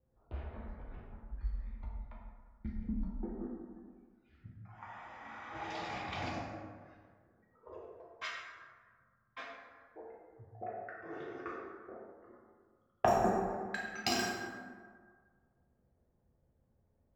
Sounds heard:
cutlery dishes, footsteps, running water